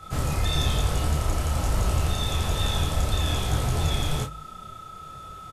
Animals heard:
Blue Jay